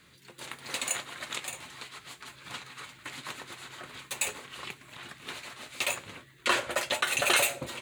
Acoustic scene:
kitchen